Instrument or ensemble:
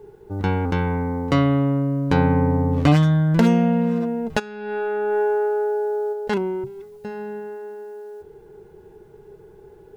acoustic guitar